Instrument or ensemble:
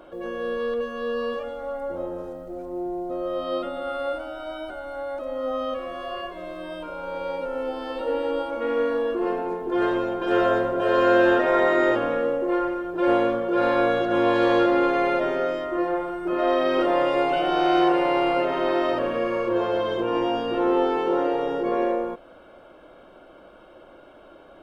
wind octet